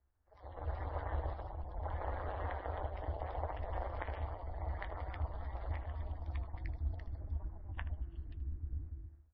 Flowing sand being poured from one container into another.